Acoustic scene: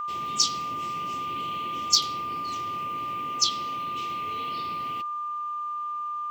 residential area